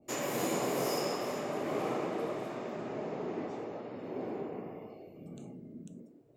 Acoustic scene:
subway station